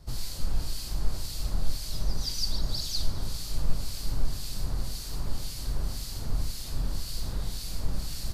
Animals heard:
Chestnut-sided Warbler